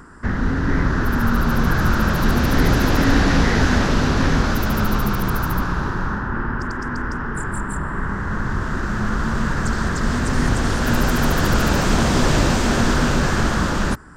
Wind on Beach
Multi-layered ambience recording done with Yamaha keyboard.